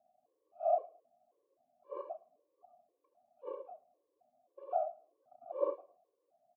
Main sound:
sniff